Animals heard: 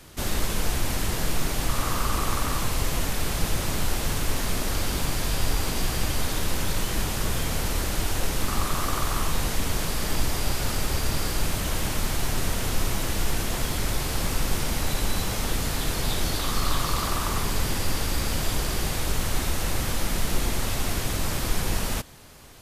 Black-throated Green Warbler, Dark-eyed Junco, Northern Flicker, Ovenbird, Purple Finch